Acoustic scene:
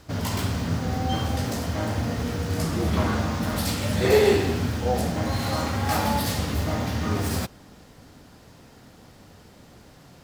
cafe